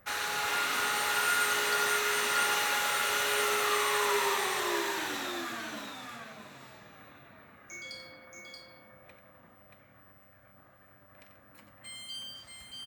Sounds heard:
phone ringing, vacuum cleaner